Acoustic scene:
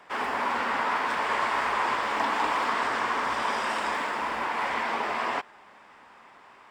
street